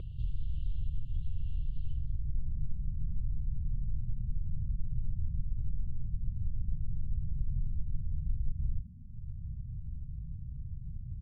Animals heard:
Blackburnian Warbler, Eastern Wood pewee, Ovenbird, Red-eyed Vireo